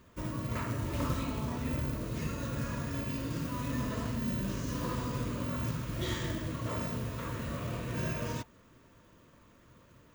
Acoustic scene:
cafe